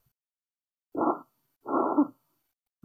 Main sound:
sniff